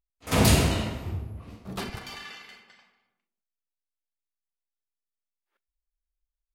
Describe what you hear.
Metal - Air/Ventilation shaft kicked open 2
I've created this sound for my project by layering a lot of sounds together, since I couldn't find it here. This one has more metal impact at the end.